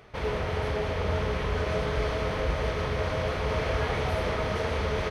Cruiseship - inside, crew area near the engine (loud engine sound, crew talking in the distance). No background music, no distinguishable voices. Recorded with artificial head microphones using a SLR camera.